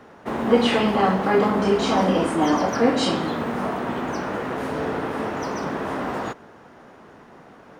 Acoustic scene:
subway station